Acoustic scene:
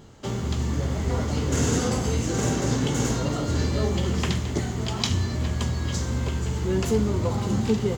cafe